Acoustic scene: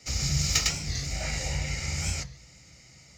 elevator